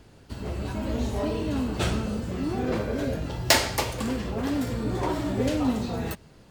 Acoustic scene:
restaurant